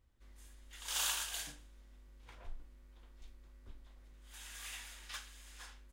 i closed the window just before the gargling recording. blinds go up window closes and then blinds go down. Sony ECM-DS70P Mic to a Sony minidisc MZ-N710 acting as a preamp into my Edirol UA-25 audio interface.
blind, bang, swoosh